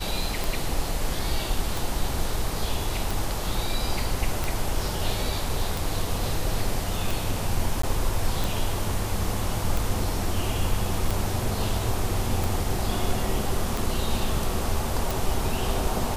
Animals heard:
Hermit Thrush, Red-eyed Vireo